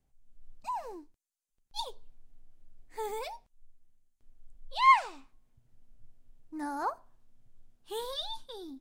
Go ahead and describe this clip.
Anime Magical Girl Voice
Me trying to sound like a cute anime girl, and the normal sounds one would make. If you want, you can place a link into the comments of the work using the sound. Thank you.
anime, cute, female, giggle, girl, hurt, magical, no, voice, woman, yes